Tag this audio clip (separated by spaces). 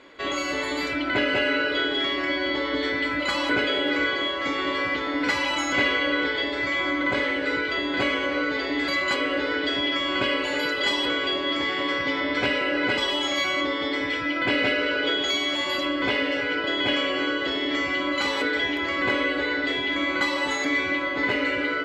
pedals loop guitar